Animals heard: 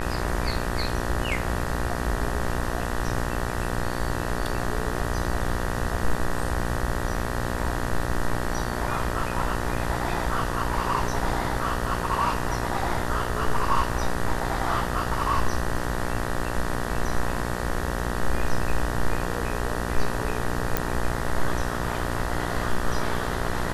Colombian Chachalaca